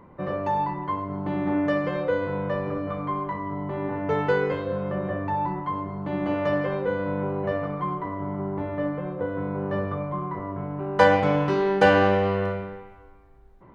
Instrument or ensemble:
solo piano